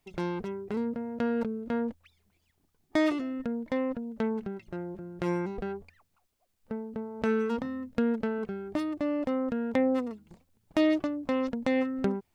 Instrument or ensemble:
acoustic guitar